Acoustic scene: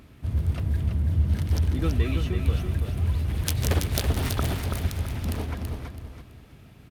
car